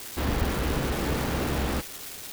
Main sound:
fan